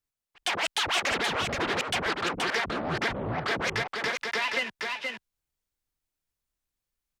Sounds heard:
scratching (performance technique), musical instrument, music